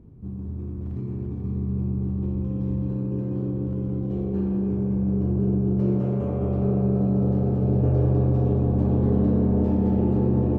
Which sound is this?
Deep gong rumble.
metal, Zarathustra, cymbal, gong, build, deep, crescendo